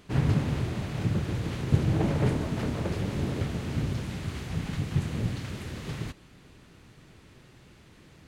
Several thunders with light rain.